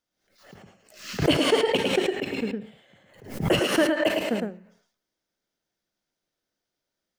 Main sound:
cough